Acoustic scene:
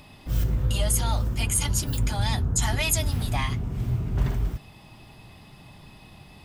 car